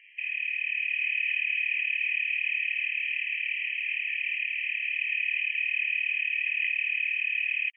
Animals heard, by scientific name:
Oecanthus latipennis